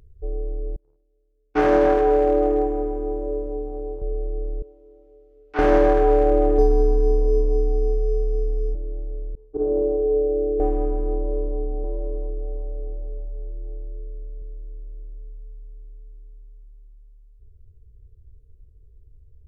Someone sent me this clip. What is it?
Large bell with 8 strikes. 4 seconds between strikes; long tail.